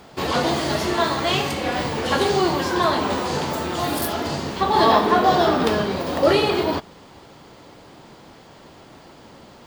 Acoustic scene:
cafe